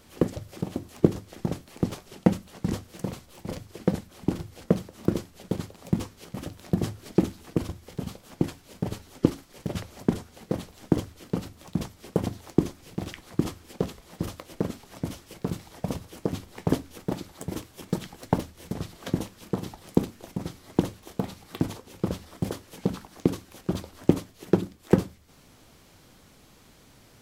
concrete 15c darkshoes run
Running on concrete: dark shoes. Recorded with a ZOOM H2 in a basement of a house, normalized with Audacity.
footsteps, step, footstep, steps